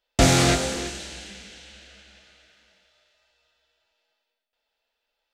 guitar and drums (1/8) 90bpm Fsus